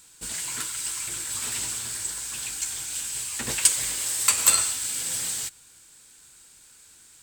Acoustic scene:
kitchen